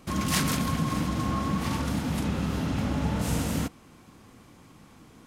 Every field recordist has to do trains and subways eventually. Heres riding the L.A Subway.